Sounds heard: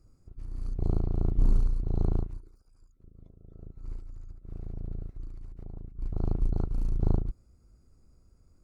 purr, cat, domestic animals and pets, animal